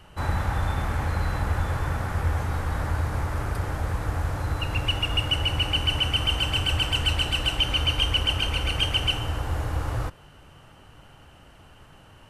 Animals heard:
Black-capped Chickadee, Northern Flicker